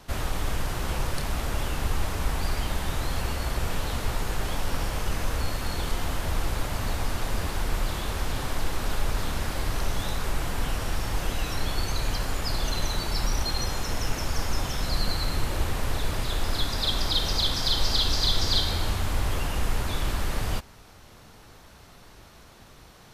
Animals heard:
Black-throated Green Warbler, Blue-headed Vireo, Eastern Wood pewee, Ovenbird, Winter Wren